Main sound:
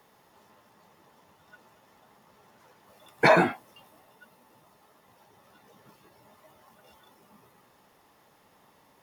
cough